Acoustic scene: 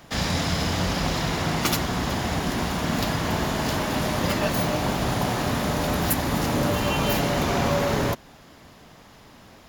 street